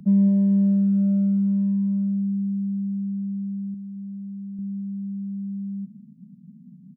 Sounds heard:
bass guitar, guitar, plucked string instrument, musical instrument, music